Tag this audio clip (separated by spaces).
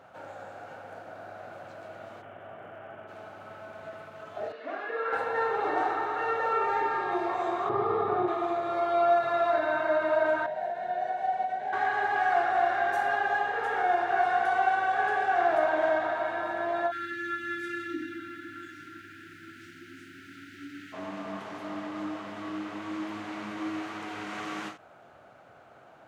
Arab Beirut Hamra Lebanon Pray islam mosque muezzin muslim quiet